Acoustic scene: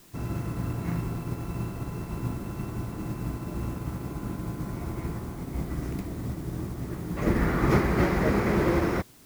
subway